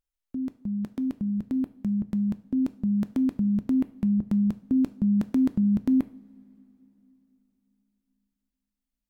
I generate a sound F# 2 seconds. Then I created several silences in the track to the rhythms and sounds different (change the pitch of the sound). And I finally slowed down the tempo and accelerated speed. I selected it and I have made repeated 2 times.
pitch, speed, tempo